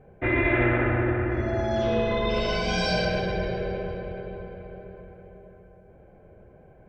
cat axe
A guitar sample I made mangled into a cat like sound. Strange, a little sad. Part of my Atmospheres and Soundscapes pack designed as intros/fills/backgrounds.
ambience, animal, cat, cry, electronic, guitar, music, processed, strange, voice